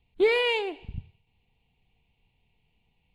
Funny Cheering Shout
A funny cheery sound of a creature that had success / was rescued